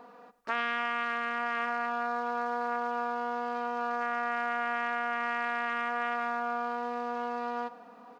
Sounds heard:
trumpet, brass instrument, musical instrument, music